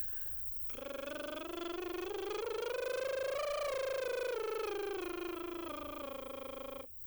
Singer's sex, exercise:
female, scales